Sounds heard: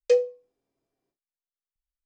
cowbell, bell